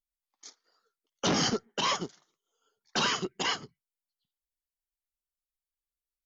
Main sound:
cough